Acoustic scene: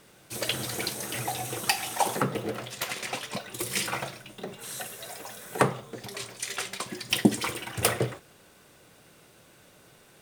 kitchen